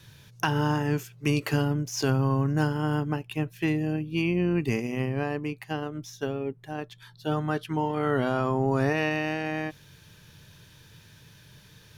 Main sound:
sigh